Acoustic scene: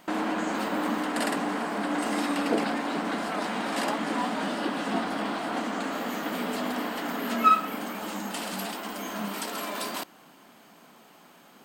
bus